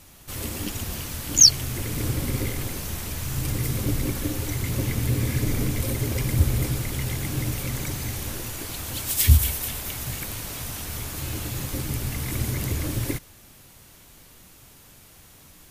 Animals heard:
Western Yellow Wagtail